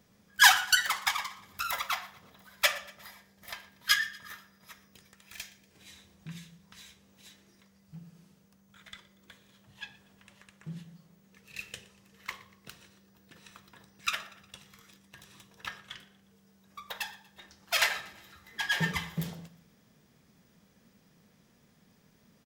domestic foley changing light bulbs at home
a person is replacing a dead light bulbs in a chandelier
squeaks and screw-in sounds
bulb, chandelier, domestic, fix, light-bulb, repair, replacing, screw, squeak